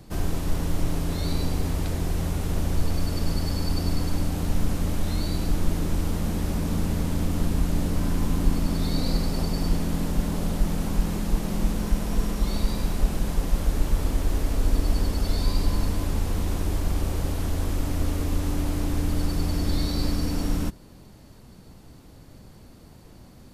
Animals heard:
Black-throated Green Warbler, Dark-eyed Junco, Hermit Thrush